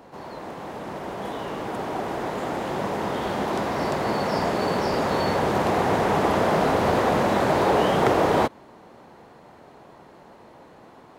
Ambient recording from Boleskine, south Loch Ness. It's the first sunny weekend early spring 2015 and the Loch Ness season begins. You can hear some birdsong, distant boat engine and walkers talking to each other.
Stereo recording made using Zoom H1 recorder and edited in audacity.